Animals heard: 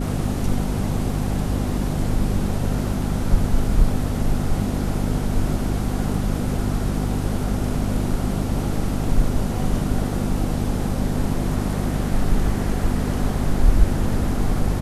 American Crow